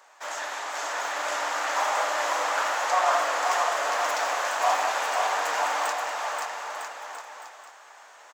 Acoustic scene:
subway station